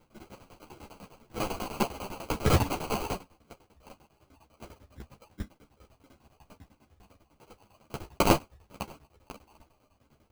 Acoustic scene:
kitchen